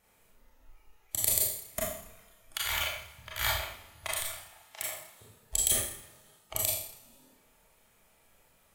Mouse Clicks & Scrolls
Logitech 3-button mouse being clicked, double-clicked, and the scroll wheel is used. Recorded with Zoom h4n in stereo
clicks, zoom-h4n